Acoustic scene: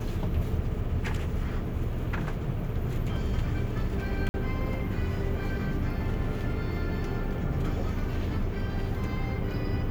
bus